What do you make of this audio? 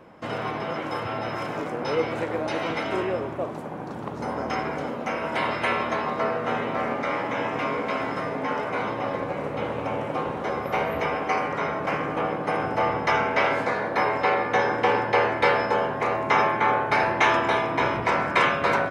Ambiente - golpes de obra 2
Environment from workers arranging things...
MONO reccorded with Sennheiser 416
beats, workers